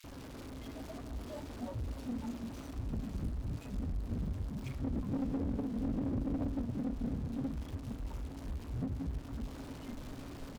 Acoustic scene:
residential area